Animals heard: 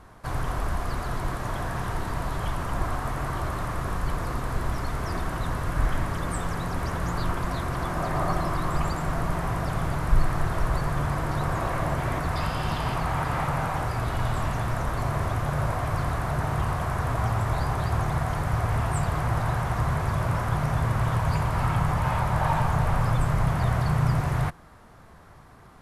American Goldfinch, Red-winged Blackbird, Tufted Titmouse